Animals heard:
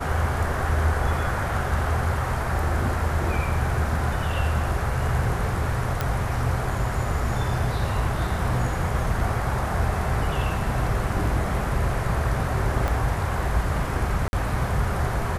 Baltimore Oriole, Song Sparrow